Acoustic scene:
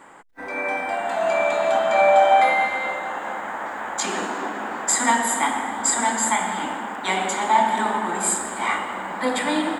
subway station